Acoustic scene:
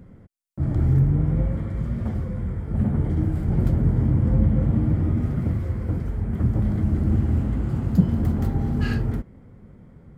bus